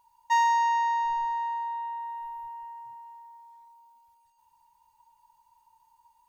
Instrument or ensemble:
psaltery